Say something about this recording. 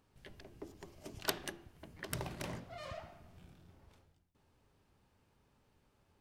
DOOR WOOD OPEN LITTLE CREAK